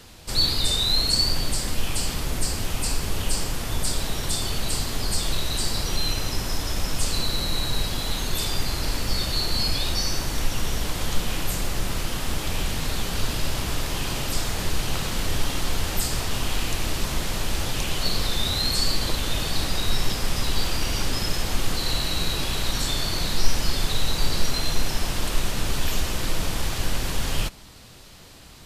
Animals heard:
Black-throated Green Warbler, Eastern Chipmunk, Eastern Wood pewee, Red-eyed Vireo, Winter Wren